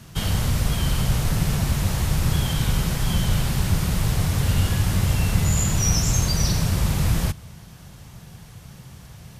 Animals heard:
Blue Jay, Brown Creeper, Hermit Thrush